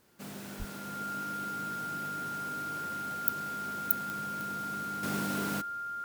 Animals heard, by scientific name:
Tylopsis lilifolia